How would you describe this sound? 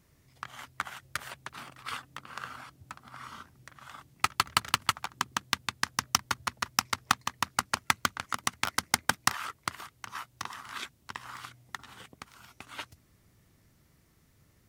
cutting up line
line, cutting, up